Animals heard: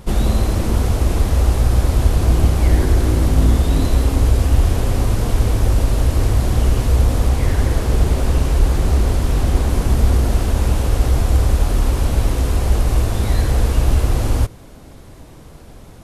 Eastern Wood-Pewee, Veery